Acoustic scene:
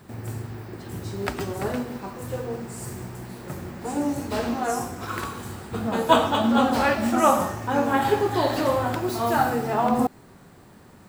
cafe